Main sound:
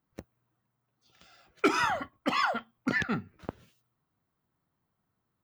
cough